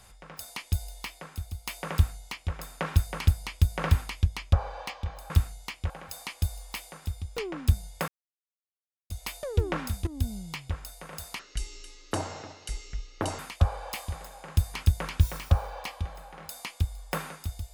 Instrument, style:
drum kit, afrobeat